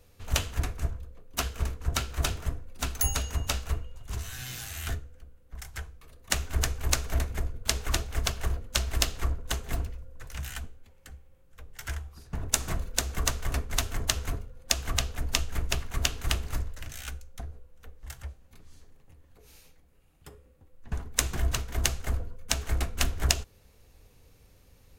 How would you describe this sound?
Recorded myself typing on an old typewriter using a Tascam DR07
old, typewriter, typing